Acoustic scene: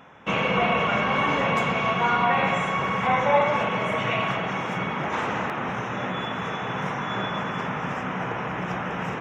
subway station